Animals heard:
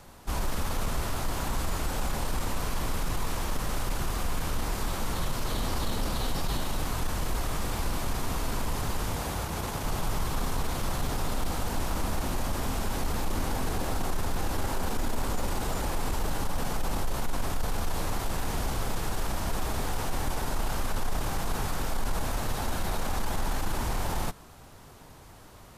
Blackburnian Warbler, Ovenbird